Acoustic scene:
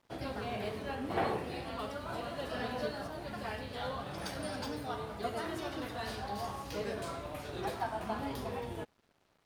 restaurant